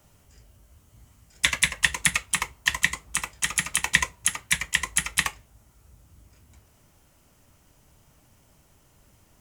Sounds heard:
keyboard typing